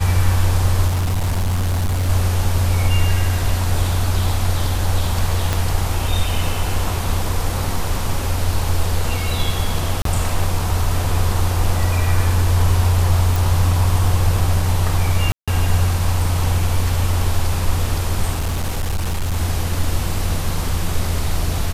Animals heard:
Ovenbird, Wood Thrush